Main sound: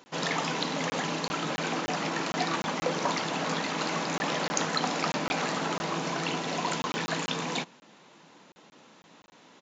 pump